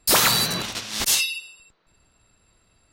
blizzard FX anime 80s cheesy 2
80s, anime, blizzard, cartoon, cartoonish, cheesy, fantasy, fx, processed, scifi